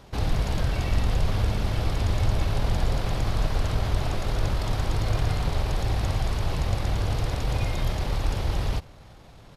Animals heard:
Wood Thrush